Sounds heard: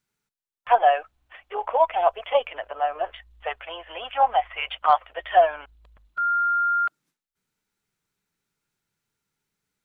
telephone, alarm